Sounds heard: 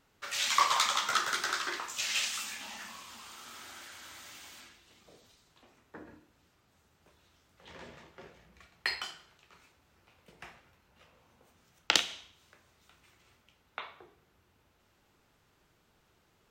running water